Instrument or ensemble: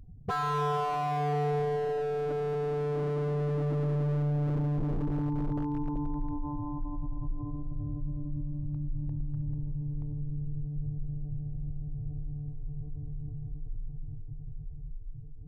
grand piano